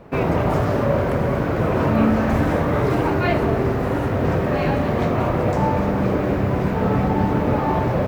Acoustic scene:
crowded indoor